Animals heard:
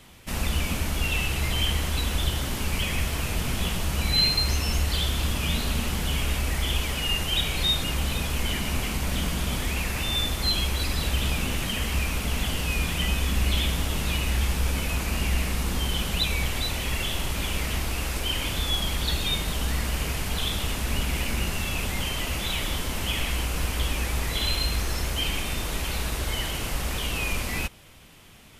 American Robin, Hermit Thrush